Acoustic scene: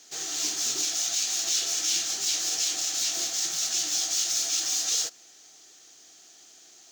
restroom